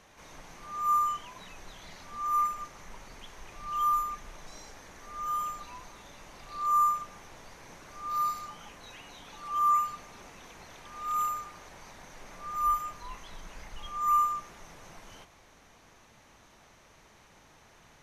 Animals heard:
Gray-backed Camaroptera, Tropical Boubou